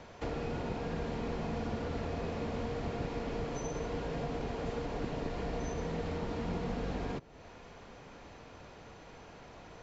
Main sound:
fan